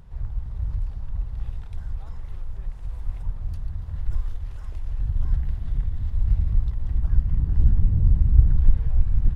Rumbling wind & ice skating
A recording made on the ice of a small local lake. Heavy rumble of the wind interspersed with sounds of people skating, skiing and chattering away merrily. A barking dog appears at one point. Recorded with a Zoom H1.
people, ice, winter, field-recording, snow, skiing, skating, wind